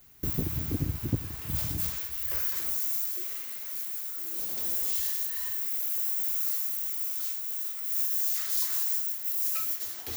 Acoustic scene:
restroom